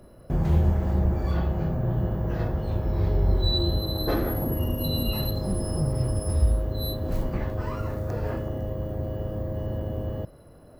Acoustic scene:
bus